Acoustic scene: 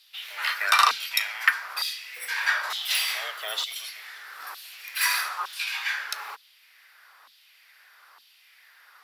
restaurant